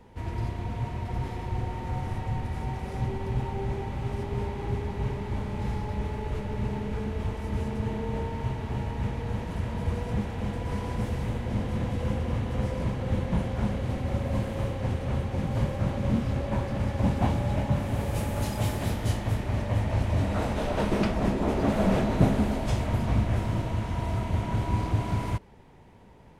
recorded inside a train in Italy with a korg H4n
field, recording, train